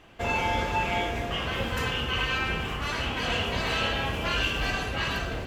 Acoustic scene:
subway station